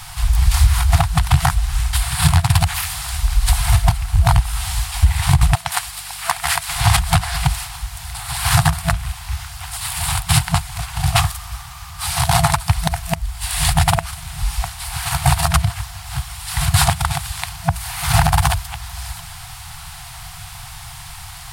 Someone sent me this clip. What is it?
footsteps in snow 1
snow, steps